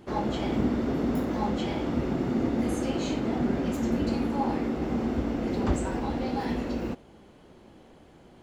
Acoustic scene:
subway